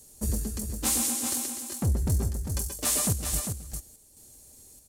120 Metallic Beat 04
4 bar Glitch/IDM drum loop. 120 BPM.
120-BPM, Beat, Drums, Electronica, Glitch, IDM, Loop